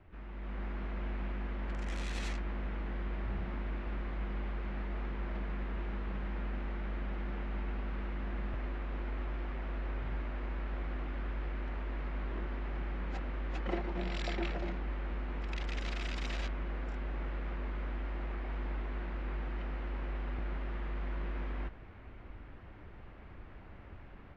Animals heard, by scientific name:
Chorthippus dorsatus